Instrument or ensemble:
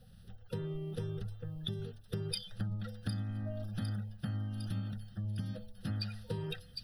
acoustic guitar